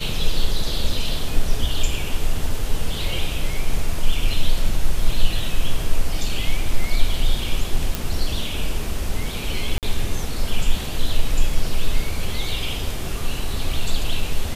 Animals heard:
Ovenbird, Red-eyed Vireo, Tufted Titmouse